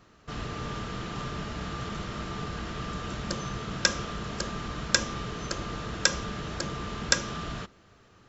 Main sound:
valve